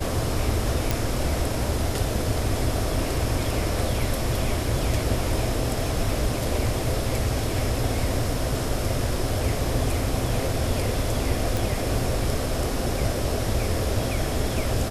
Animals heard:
Northern Cardinal